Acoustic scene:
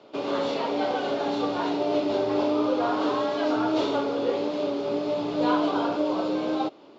cafe